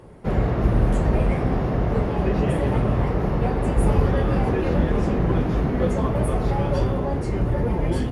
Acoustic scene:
subway